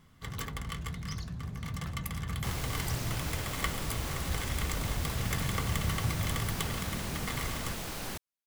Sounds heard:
rain, water